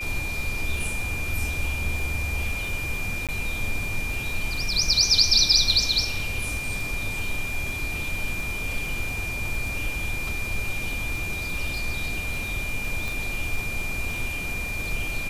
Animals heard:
Chestnut-sided Warbler, Mourning Warbler, Red-eyed Vireo